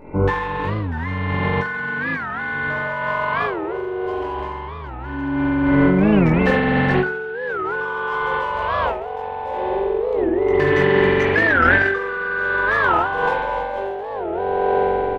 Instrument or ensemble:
solo piano